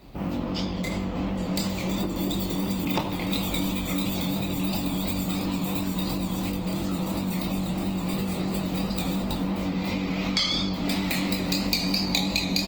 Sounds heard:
cutlery dishes, microwave